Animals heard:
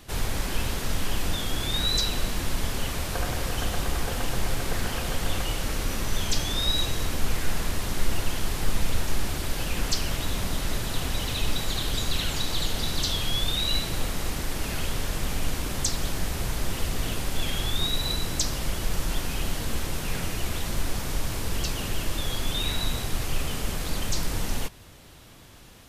Black-and-white Warbler, Eastern Chipmunk, Eastern Wood pewee, Ovenbird, Red-eyed Vireo, Yellow-bellied Sapsucker